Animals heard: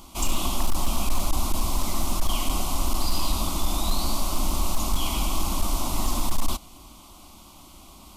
Eastern Wood pewee, Ovenbird, Scarlet Tanager